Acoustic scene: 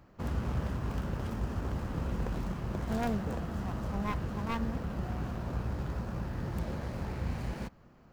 residential area